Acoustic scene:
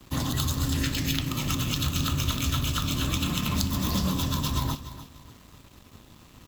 restroom